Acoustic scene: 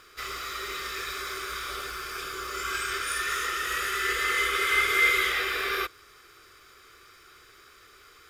residential area